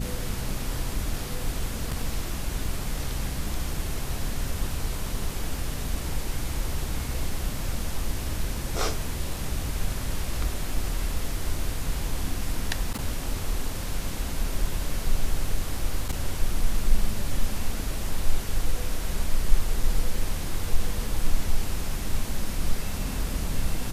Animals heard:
Mourning Dove